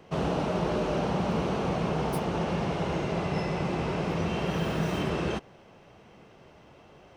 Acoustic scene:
subway station